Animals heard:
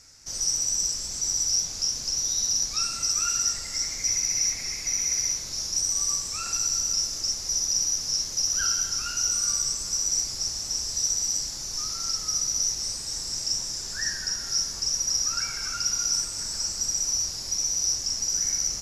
Plumbeous Antbird, Screaming Piha, Thrush-like Wren, White-throated Toucan